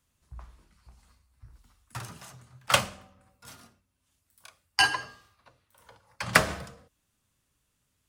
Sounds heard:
cutlery dishes, footsteps, microwave